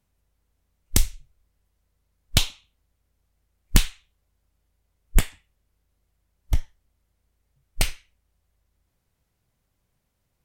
Couple of punches for ya! Made with punching my left hand with my right